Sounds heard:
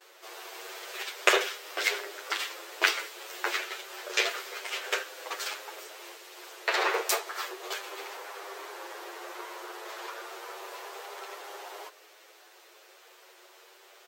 footsteps, window open close